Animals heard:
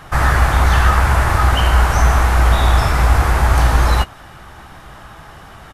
Gray Catbird